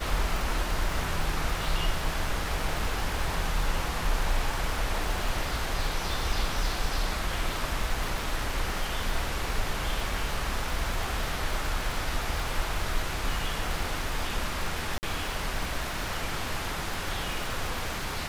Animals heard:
Ovenbird, Red-eyed Vireo